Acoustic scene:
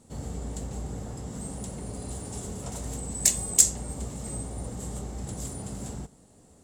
subway